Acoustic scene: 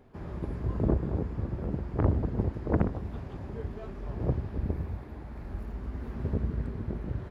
street